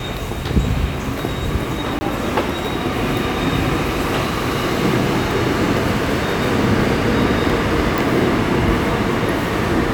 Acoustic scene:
subway station